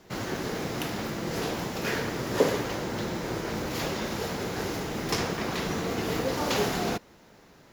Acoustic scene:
subway station